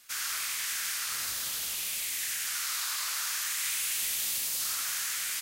Steam sound with phasing towards the end.
factory, industrial, machine, machinery, noise, steam